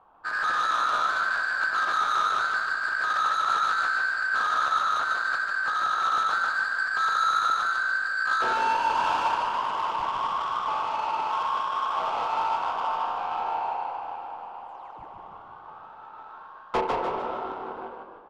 hi-passed bass, with lot of distorsionit "scream like a bastard"if i well remember was modulated by a square lfothis long version have a strange filtered tail- WARNING! this sound is very loud! -I needed aggressive sounds, so I have experienced various types of distortion on sounds like basses, fx and drones.Just distorsions and screaming feedbacks, filter and reverbs in some cases.
terror, soundtrack, heavy, noir, electro, distorsion, punch, horror, bass, warning, feedback, scream, annoying, hard, experiment, bad, dark, film, score, scary, illbient